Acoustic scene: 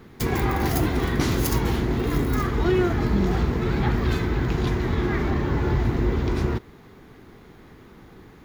residential area